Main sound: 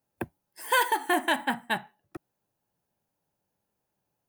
laughter